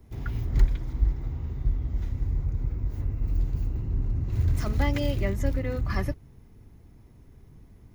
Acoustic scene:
car